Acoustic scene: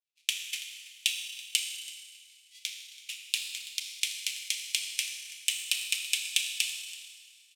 kitchen